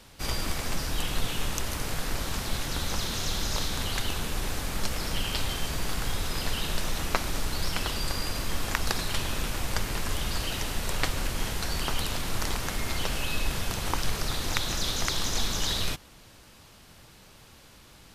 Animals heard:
Black-throated Green Warbler, Hermit Thrush, Ovenbird, Red-eyed Vireo